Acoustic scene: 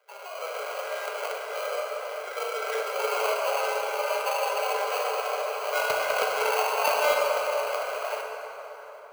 crowded indoor